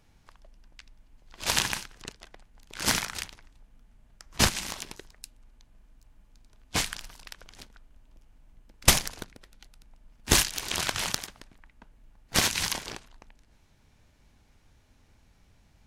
Zombie Flesh Bites
Possibly used for zombies tearing at someones flesh, or someone breaking a bone. Done with a bag on skittles and a Blue Yetti
attack, bleeding, eating, flesh, rip, wound, zombie